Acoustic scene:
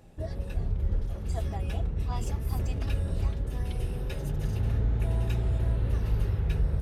car